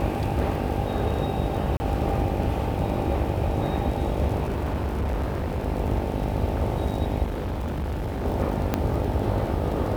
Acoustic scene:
subway station